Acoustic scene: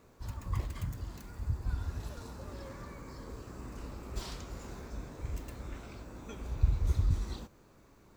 park